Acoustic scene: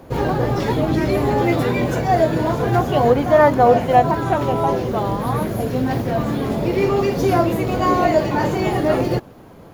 crowded indoor